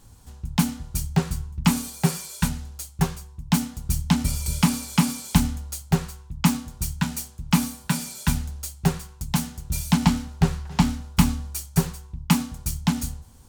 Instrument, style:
drum kit, neworleans